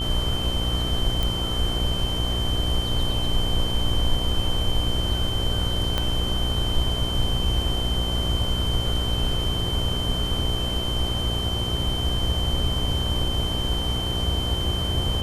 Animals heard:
American Crow, American Goldfinch